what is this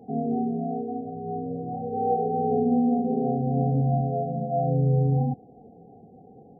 Even space has ghost ships.